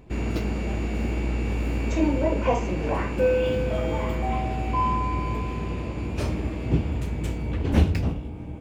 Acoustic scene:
subway